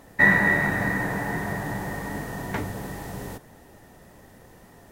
Recording of a Gerard-Adam piano, which hasn't been tuned in at least 50 years! The sustained sound is very nice though to use in layered compositions and especially when played for example partly or backwards.Also very nice to build your own detuned piano sampler. NOTICE that for example Gis means G-sharp also kwown as G#.